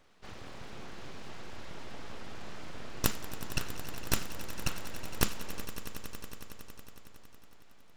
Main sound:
valve